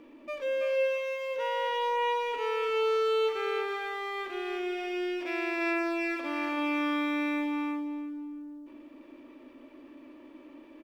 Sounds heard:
bowed string instrument, musical instrument, music